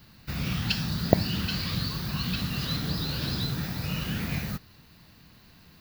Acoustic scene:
park